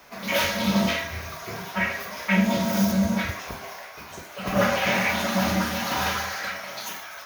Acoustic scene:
restroom